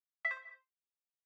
Beep 06 double 2015-06-22
a sound for a user interface in a game
beep, user-interface, videogam